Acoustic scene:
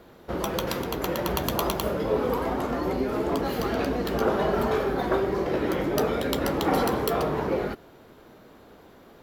restaurant